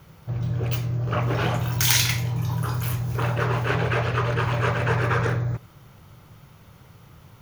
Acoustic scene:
restroom